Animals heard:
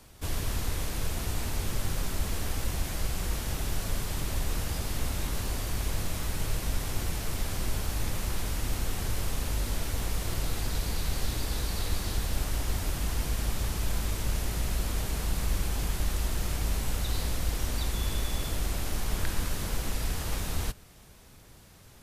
Eastern Wood pewee, Ovenbird, Red-winged Blackbird